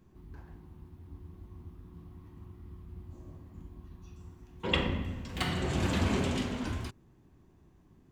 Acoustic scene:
elevator